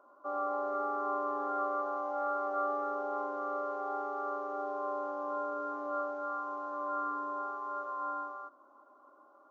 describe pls
oboe processed sample remix